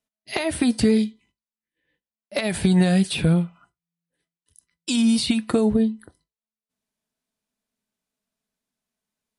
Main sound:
speech